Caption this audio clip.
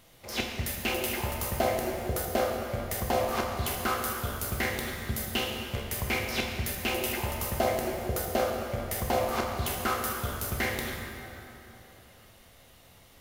gify - dnb loop jam14
160 BPM techno/dnb drum loop